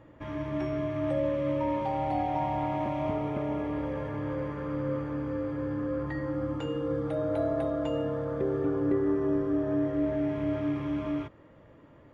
Spooky Music
A short scary music box background track.
horror, scary, spook, child, toy, box, background, bell